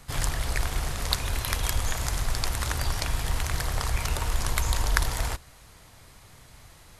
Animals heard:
Gray Catbird, Wood Thrush